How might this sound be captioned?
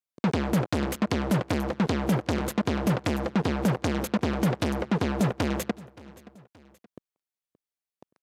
TR-606 (Modified) - Series 1 - Beat 03
Beats recorded from my modified Roland TR-606 analog drummachine
Drum, TR-606, Electronic, Beats, Circuit-Bend, Analog